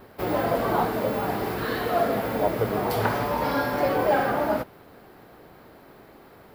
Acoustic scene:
cafe